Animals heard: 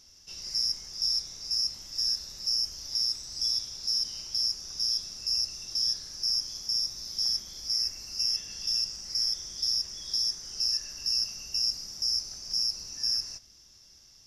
Black-faced Antthrush, Dusky-throated Antshrike, Gray Antbird, Ringed Antpipit